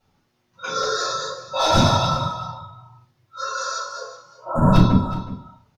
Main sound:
sigh